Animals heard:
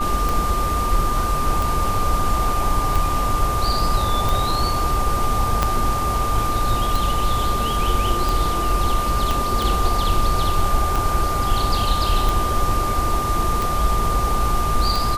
Eastern Wood pewee, Mourning Warbler, Ovenbird, Purple Finch